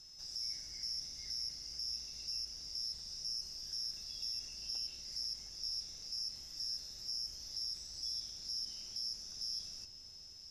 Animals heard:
Buff-throated Woodcreeper, Dusky-throated Antshrike, Gray Antbird, Ringed Antpipit